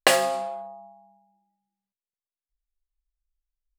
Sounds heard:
snare drum, drum, percussion, musical instrument, music